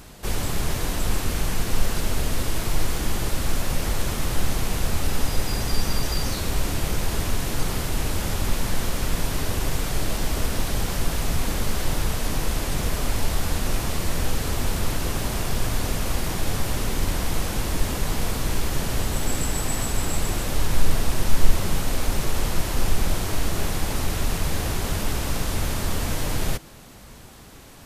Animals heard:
Blackpoll Warbler, Yellow-rumped Warbler